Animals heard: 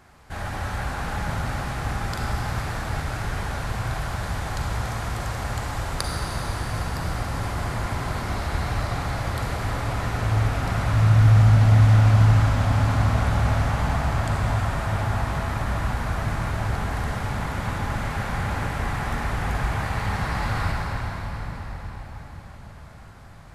Common Yellowthroat